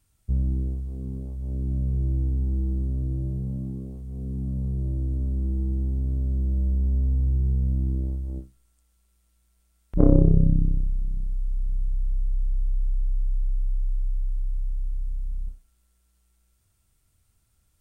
Brass flange drone 2 tones